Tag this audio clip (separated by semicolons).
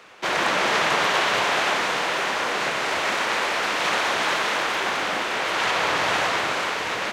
Baltic; beach; field-recording; nature; Niechorze; night; Poland; sea; water; waves